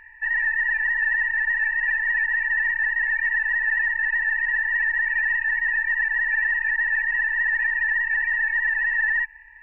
SonicDeathRay 1.8KHz
Warning: this sound is itself a weapon -- listening to it can cause death, or at least severe annoyance.
A seamless loop of a continuous beam sound along the lines of how it was imagined for old sci-fi movies, meaning multiple cross-modulated oscillators. This one has a peak of frequencies in the 1800 Hz range, extending up between 2KHz and 3KHz, so it really gets inside your head and makes it explode. This was created in an Analog Box circuit, which makes it very easy to tweak all the parameters, then turned into a loop with just a bit of editing in Cool Edit Pro.
abox, B-movie, dangerous, death-ray, laser, ray-gun, sci-fi, synthetic, vintage